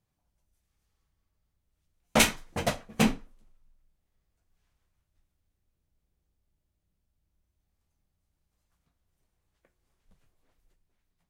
Mic used was an AKG Perception 220.
smash, impact, wood, furniture, rumble